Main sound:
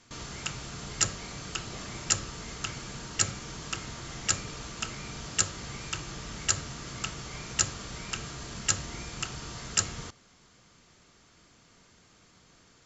valve